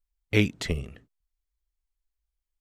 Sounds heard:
speech, human voice